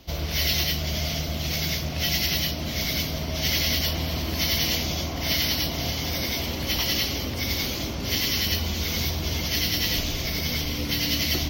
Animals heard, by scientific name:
Pterophylla camellifolia